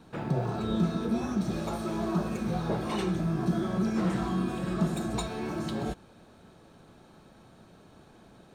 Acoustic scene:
restaurant